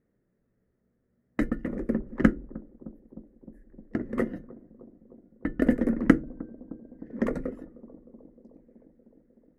Coffee pot in and out of maker, several samples
brewing, coffee, pot